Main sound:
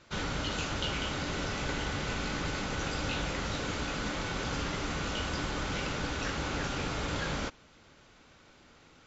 pump